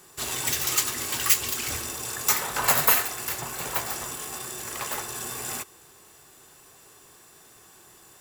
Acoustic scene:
kitchen